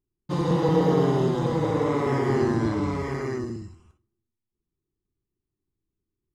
Leigon of Demons/Tortured
Put together for a sound design class, basically made the sounds of some demons or some people being tortured in hell.
Yes it used to be me yawning.
hell, fear